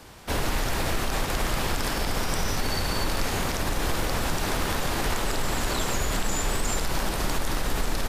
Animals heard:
Black-throated Green Warbler, Blackburnian Warbler